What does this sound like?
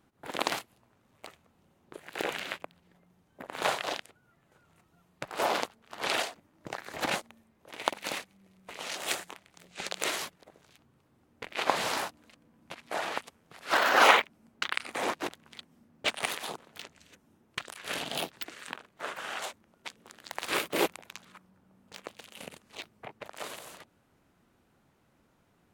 Male footsteps in trainers scraping against gravel
release, gravel, stone, foostep, scrape